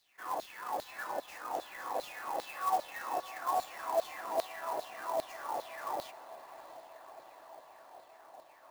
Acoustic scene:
car